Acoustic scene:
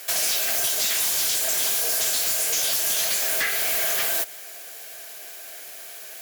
restroom